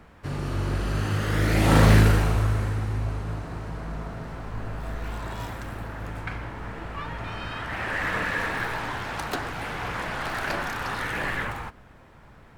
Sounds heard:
bicycle, vehicle